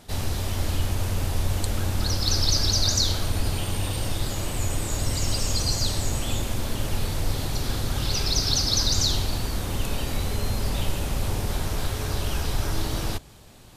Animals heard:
Black-and-white Warbler, Chestnut-sided Warbler, Eastern Wood pewee, Golden-crowned Kinglet, Ovenbird, Red-eyed Vireo